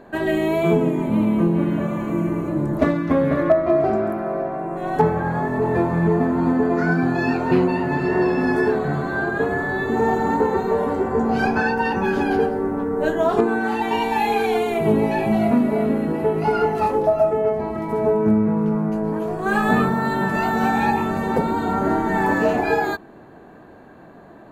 Nadezhda district, Sliven, Bulgaria
This is an important Roma "Ghetto" in Bulgaria.